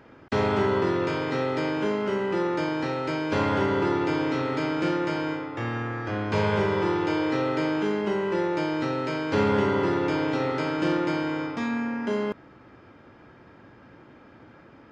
A loop I made and decided to post it. This is just the loop version. This loop was hand made (no library loops) on a program called Mixcraft.
awesomeness, cinematic, cool, loop